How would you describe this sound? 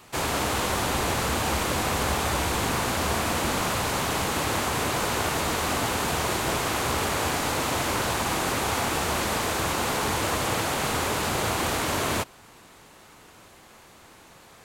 Little dam
Water streams on a dam beetween two ponds.
dam, water, stream